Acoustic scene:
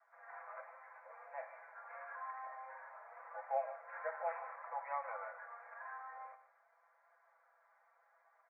restaurant